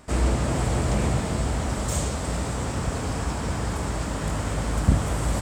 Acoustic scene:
street